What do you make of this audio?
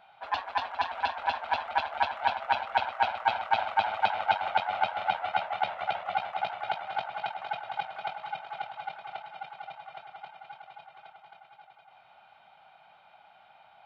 swans fly-by G20bg
Simulation of the fly-by of a group of swans. I am not quite contented with this sound, but I could not get it better.
animals, artifical, birds, Doppler-effect, flap-of-wings, fly-by, flying-by, simulation, swans, synthetic, wings